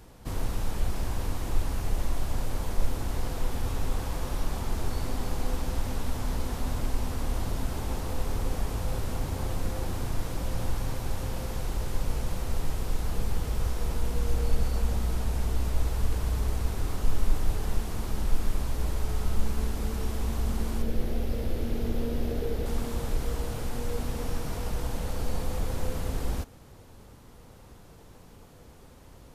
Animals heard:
Black-throated Green Warbler